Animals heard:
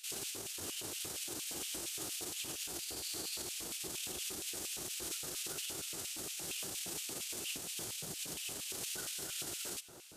American Crow, Pine Warbler, Red-eyed Vireo